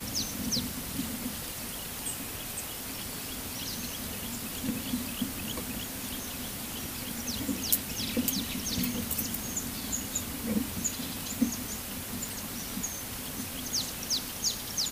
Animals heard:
Mouse-colored Penduline-Tit, Red-fronted Prinia